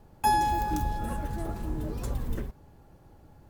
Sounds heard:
keyboard (musical), musical instrument, music